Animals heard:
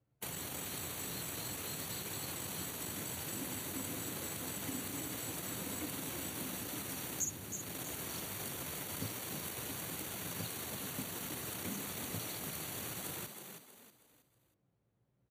Speckle-fronted Weaver